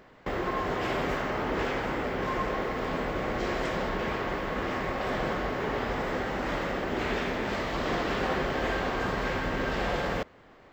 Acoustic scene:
subway station